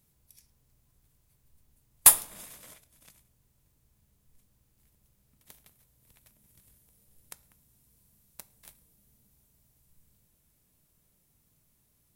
MatchStrike Pop
Field recording of a single match being lit from a matchbook and its burning and sizzling after.
burn, matchbook